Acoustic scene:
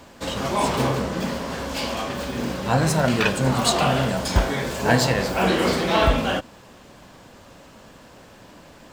restaurant